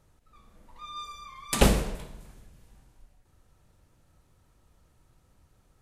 This sound is when someone goes in the bathroom and closes the door.
CS12, upf